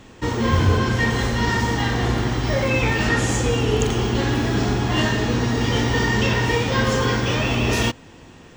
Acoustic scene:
cafe